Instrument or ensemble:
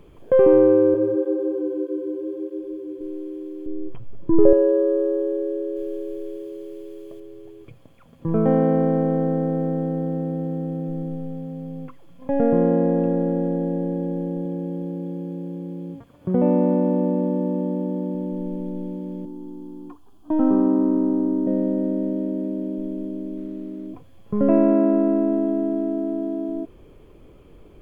electric guitar